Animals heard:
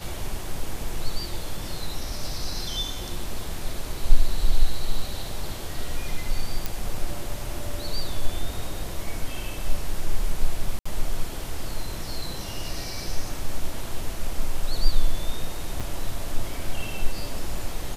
Black-throated Blue Warbler, Brown Creeper, Eastern Wood pewee, Pine Warbler, Wood Thrush